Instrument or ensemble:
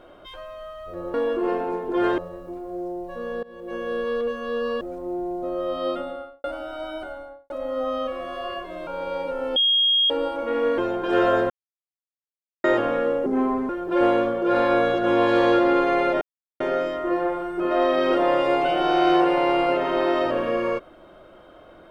wind octet